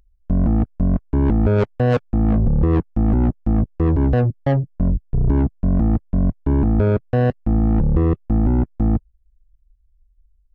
bass made with synthesyser